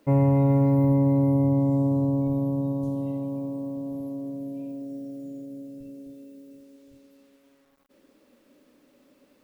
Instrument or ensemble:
harpsichord